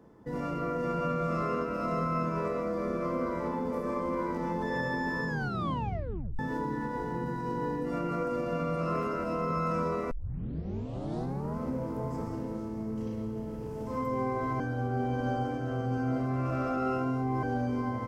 Eglise Angoulème
I was in the church of Angoulème (F) when to my delight organ practise begun. Quality is not extremely good but the ambience is nicely catched imho. Anyone who knows the organ work, I'd like to know!
church, zoom-h2, field-recording, whisper, practise, organ, angouleme, ambience, tourists